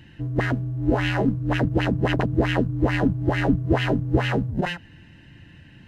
sound of my yamaha CS40M analogue